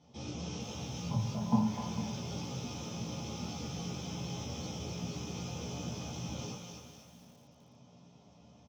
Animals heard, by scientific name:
Cicada barbara